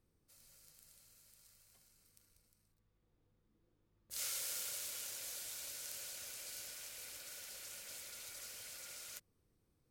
Water evaporating once dropped onto a hot pan - take 6.
evaporate, water, ice, steam, vapour, kitchen, hiss